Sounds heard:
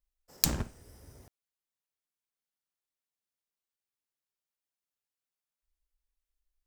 fire